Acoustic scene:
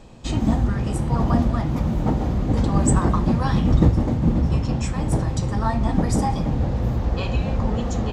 subway